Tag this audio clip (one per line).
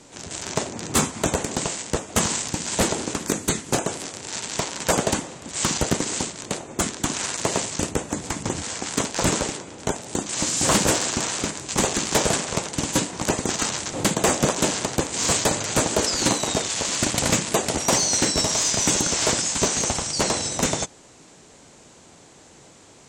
aerial-repeaters
explosions
shells
whizzlers